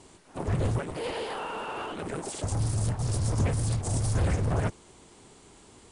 sample exwe 0177 cv rae 02 lm lstm epoch32.96 2.8472 tr
generated by char-rnn (original karpathy), random samples during all training phases for datasets drinksonus, exwe, arglaaa
generative, char-rnn, recurrent, neural, network